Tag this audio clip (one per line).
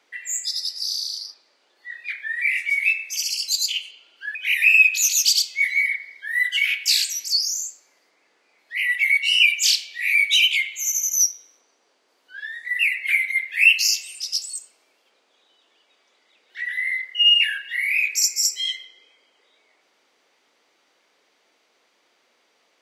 ambiance
ambience
ambient
atmosphere
bird
birds
birdsong
blackbird
evening
field-recording
fieldrecording
forest
france
merle
nature
singing
spring